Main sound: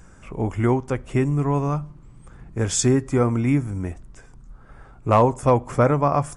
singing